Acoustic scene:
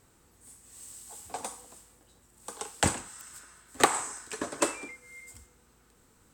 kitchen